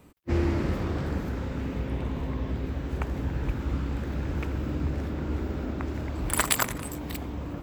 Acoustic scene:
street